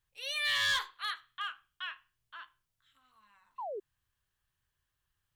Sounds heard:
laughter, human voice